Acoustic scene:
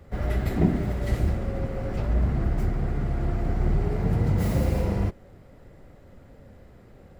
bus